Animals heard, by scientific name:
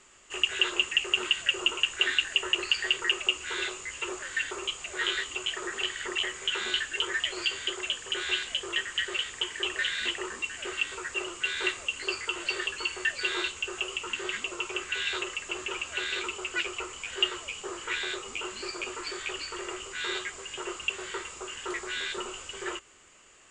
Boana bischoffi, Boana faber, Dendropsophus minutus, Leptodactylus latrans, Physalaemus cuvieri, Scinax perereca, Sphaenorhynchus surdus